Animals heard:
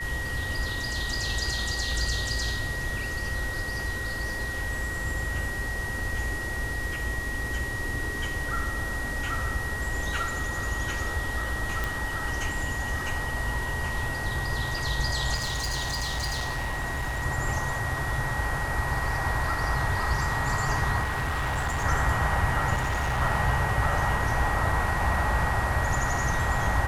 American Crow, Black-capped Chickadee, Common Grackle, Common Yellowthroat, Ovenbird